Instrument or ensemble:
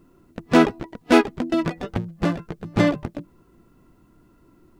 acoustic guitar